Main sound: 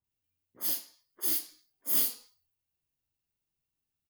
sniff